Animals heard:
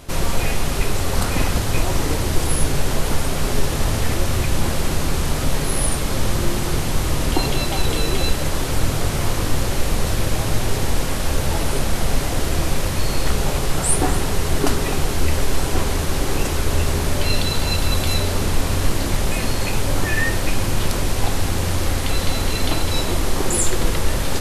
Green Jay, Yellow-backed Oriole